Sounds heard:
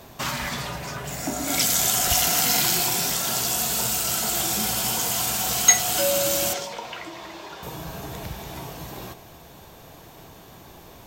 bell ringing, running water, toilet flushing